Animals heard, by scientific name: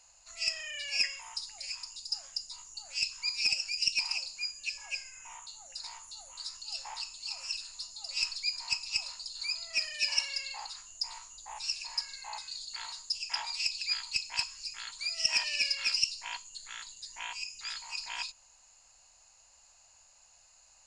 Dendropsophus minutus, Dendropsophus nanus, Leptodactylus elenae, Physalaemus albonotatus, Physalaemus cuvieri, Scinax fuscovarius